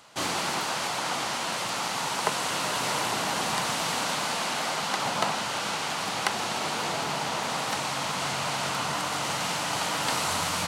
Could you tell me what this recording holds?
Rain - Busy Suburban Street During Rush-Hour 2
Recorded out an open window of a small car parked 15-20 yards from a main 2-way 4-lane road during evening rush hour. There are stop lights in either direction causing the traffic to come and go at regular intervals. Rain can be heard outside on the street and against the cars roof and windshield.
Suburban, Road, City, Rush-Hour, Street, During, Traffic, Busy, Rain, Cars